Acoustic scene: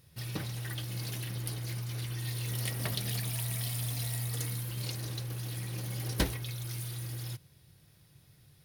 kitchen